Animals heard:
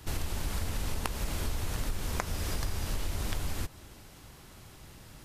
Yellow-rumped Warbler